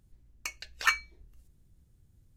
Sound of a small bucket being picked up from the floor.